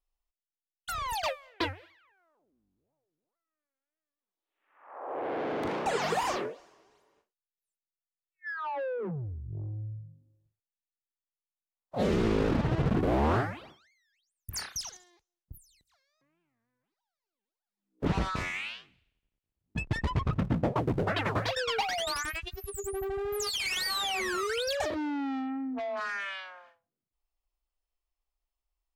Synthesized alien / animal / robot / droid sounds 2
Reaper's parameter modulation used on Aalto. Plenty of material to cut up and use for whatever.